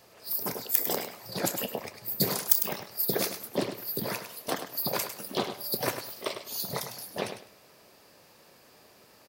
Shaking Listerine
class, sounds